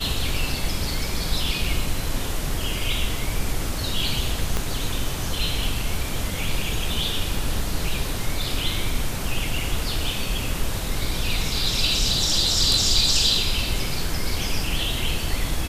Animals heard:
Eastern Wood pewee, Ovenbird, Red-eyed Vireo, Rose-breasted Grosbeak, Tufted Titmouse